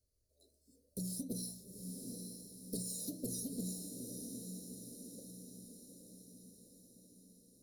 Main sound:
cough